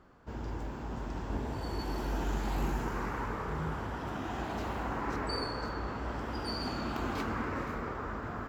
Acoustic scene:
street